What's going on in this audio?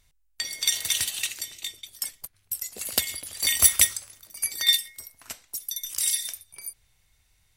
Rain vidrio
glasses, falling, glass